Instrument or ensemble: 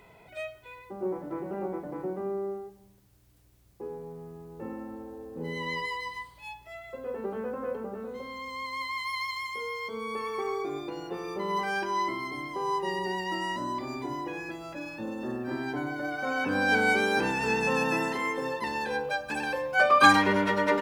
accompanied violin